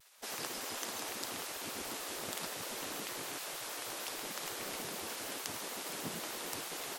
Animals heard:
Winter Wren